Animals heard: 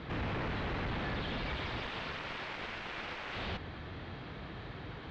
Hermit Thrush, Ovenbird